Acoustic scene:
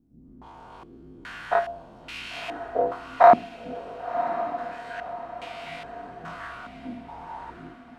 restroom